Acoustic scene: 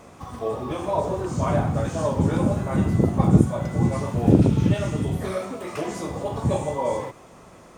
crowded indoor